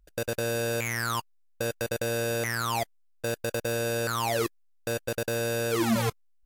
crazy noize toy3
harsh, loop, synth, weird